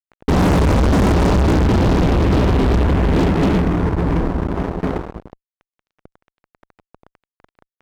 london-aldgate-east-tube-station-train-arrives-and-departs
Stereo recording of a train arriving and departing at Aldgate East tube station, and another train departing on the other track. London Underground trains have rubber wheels and a characteristic kind of rumble. The doors open and close automatically. Faint tannoy announcement in the background, and a couple of electronic warning tones when the doors open and close. Aldgate East station is huge but has a surprisingly 'dry' and 'dead' acoustic so that it is very quiet when the trains have gone.
Recorded on a Zoom H2 recorder, front microphones, 90 degree separation. No amplification or equilisation on this sample.
field-recording, london, london-underground, railway, trains